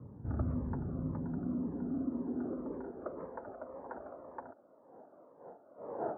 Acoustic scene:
car